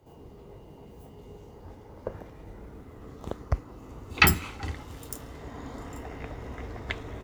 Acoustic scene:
kitchen